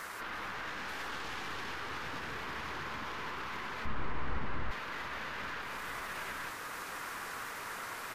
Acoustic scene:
street